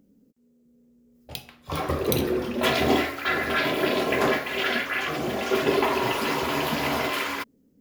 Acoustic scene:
restroom